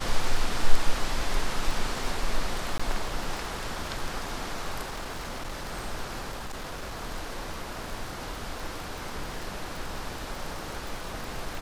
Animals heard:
Brown Creeper